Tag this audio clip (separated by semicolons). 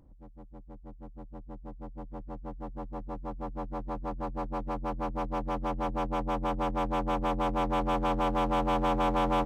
buildup; fm; reverb; thick